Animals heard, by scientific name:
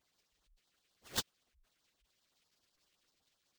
Poecilimon affinis